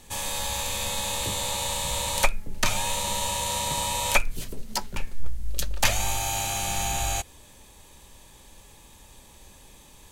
motor adjustable bed
positioning bed in the massage studio
electric, house, machine, motor, noises